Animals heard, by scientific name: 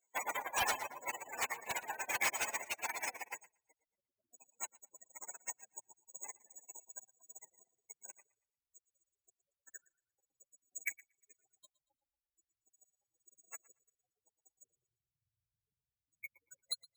Dendropsophus minutus, Pithecopus azureus